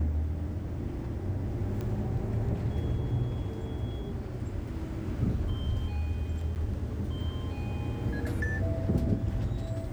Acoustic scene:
bus